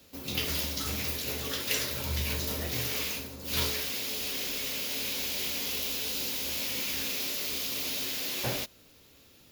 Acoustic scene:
restroom